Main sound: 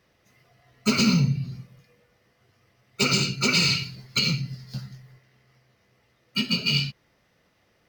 throat clearing